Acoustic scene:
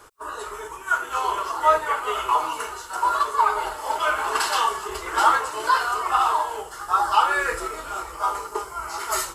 crowded indoor